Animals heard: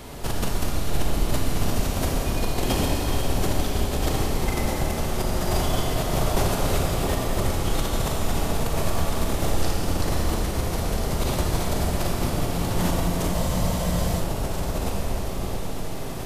Blackburnian Warbler, Blue-headed Vireo, Hermit Thrush